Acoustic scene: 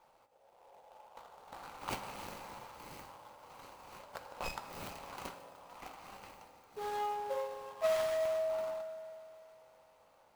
elevator